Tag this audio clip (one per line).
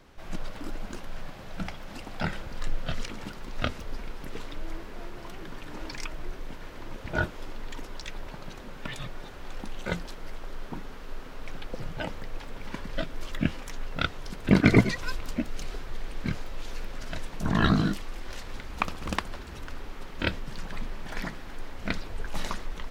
mud
iruya
squeal
argentina
bubbles
grunt
pee
salta
field-recording
pig